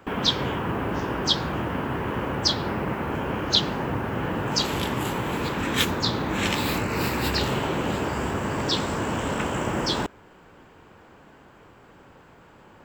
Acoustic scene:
residential area